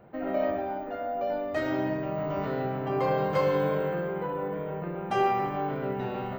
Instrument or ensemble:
solo piano